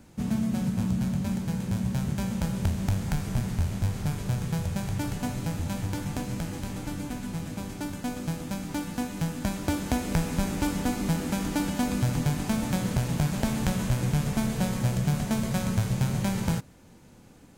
This loop recorded from Roland SH-201 synth at 10.11.2016